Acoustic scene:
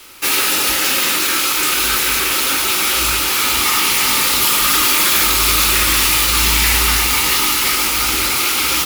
restroom